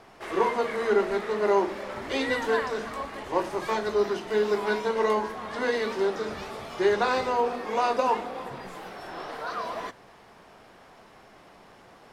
Soccer Stadium 09
Field-recording of a Dutch soccermatch.
Recorded in the Cambuur Stadium in Leeuwarden Netherlands.
match, stadium